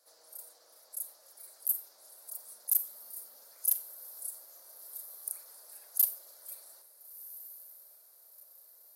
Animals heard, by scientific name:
Pholidoptera griseoaptera